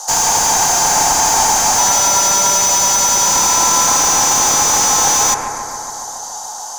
A 3,5 minute sample of my broken SVEN headphones lo-fi sound. Thought it might be useful for someone.
Recorded with headphone mic in Adobe Audition on my laptop with an addition of compression and EQ.